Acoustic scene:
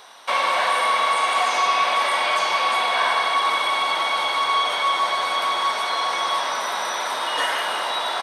subway